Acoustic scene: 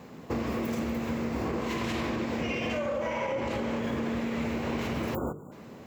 subway station